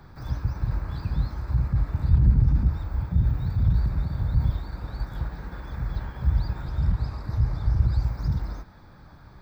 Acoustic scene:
park